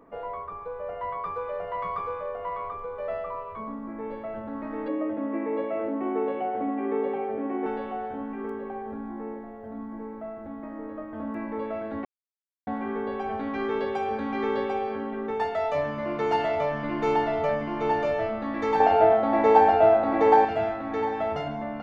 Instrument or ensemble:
solo piano